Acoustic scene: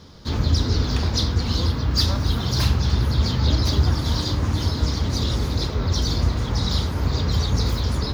park